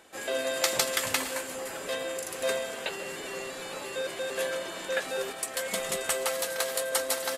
Casino slots sound effects
My latest sound effect of casino related sounds. This shows the real sounds of a Las Vegas casino, in the slot machine section.
Sounds effect created for Slotsify
slots, sounds